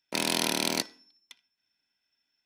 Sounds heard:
tools